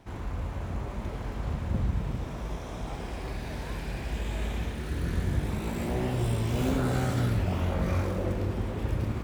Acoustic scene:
street